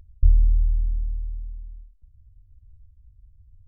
Sub Mania 02
SUB BASS SUBBASS